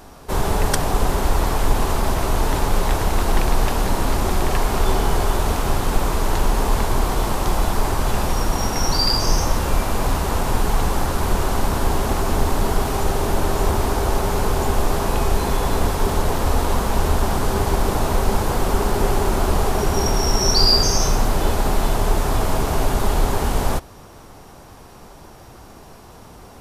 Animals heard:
Black-throated Green Warbler, Hermit Thrush, Red-breasted Nuthatch